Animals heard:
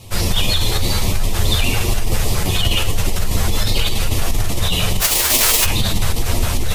Hermit Thrush, Red-eyed Vireo